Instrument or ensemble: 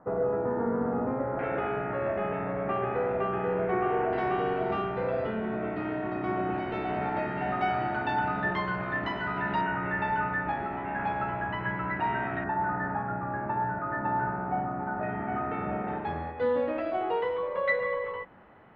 solo piano